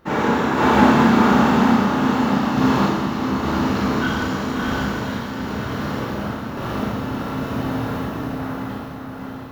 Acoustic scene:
street